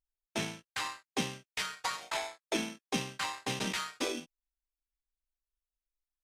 Sweet house piano